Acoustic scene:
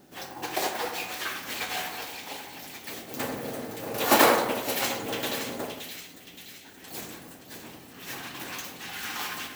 kitchen